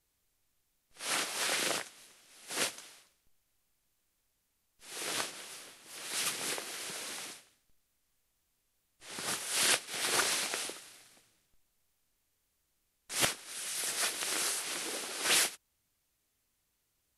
Clothing Rustle Nylon
rustle, Nylon, cloth, cotton, movement, clothes, foley, dressing, acrylic, clothing, jacket, handle